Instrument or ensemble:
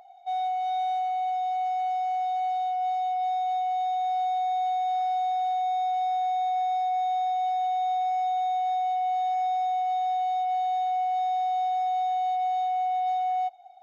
baroque alto recorder